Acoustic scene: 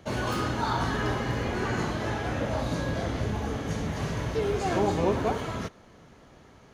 crowded indoor